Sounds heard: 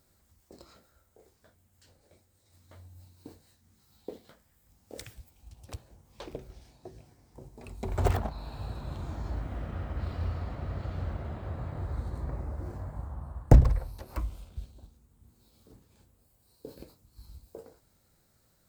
footsteps, window open close